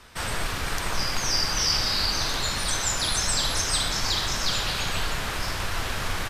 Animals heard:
Blackburnian Warbler, Louisiana Waterthrush, Ovenbird